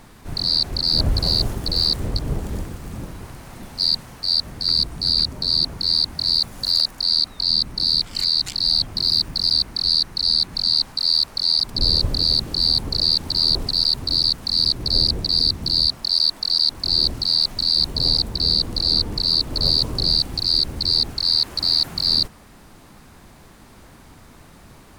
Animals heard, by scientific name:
Eumodicogryllus bordigalensis